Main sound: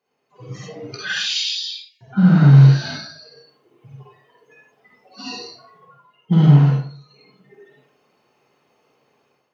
sigh